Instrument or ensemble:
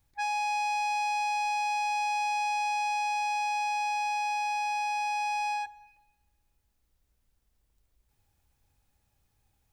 accordion